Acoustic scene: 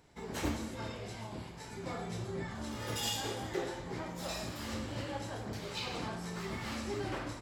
cafe